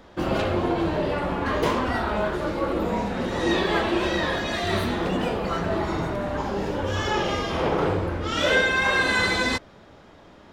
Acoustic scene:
cafe